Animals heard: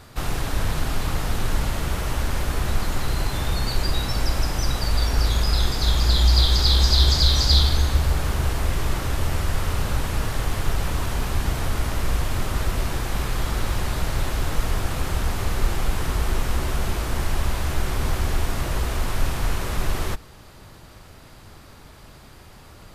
Ovenbird, Winter Wren